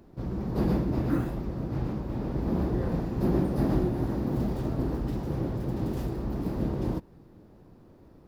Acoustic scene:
subway